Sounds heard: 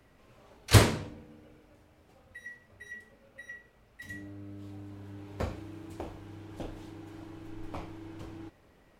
footsteps, microwave